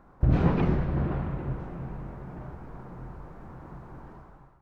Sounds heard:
fireworks, explosion